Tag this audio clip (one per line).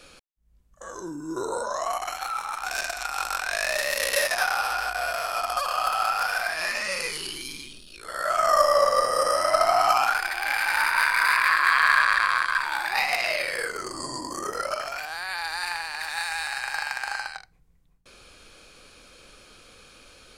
Cry
Strained